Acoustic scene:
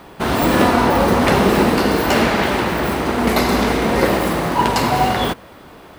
subway station